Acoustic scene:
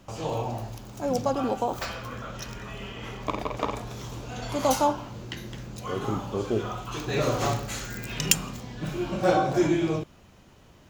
restaurant